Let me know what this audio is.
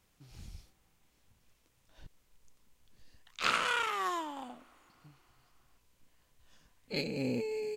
Ambience FX2
ambience, ambient, atmos, atmosphere, atmospheric, background, background-sound, soundscape, white-noise